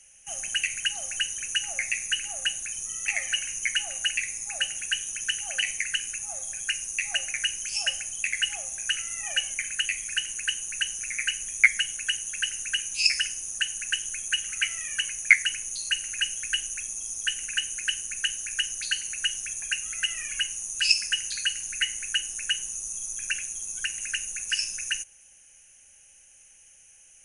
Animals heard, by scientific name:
Dendropsophus minutus, Dendropsophus nanus, Leptodactylus podicipinus, Physalaemus albonotatus, Physalaemus cuvieri, Pithecopus azureus